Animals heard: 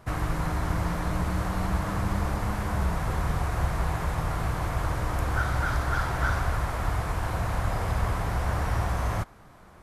American Crow